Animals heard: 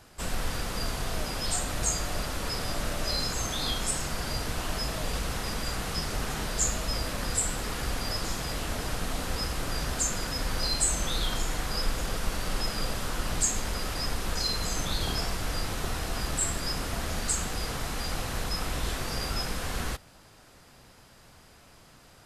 Rufous-capped Warbler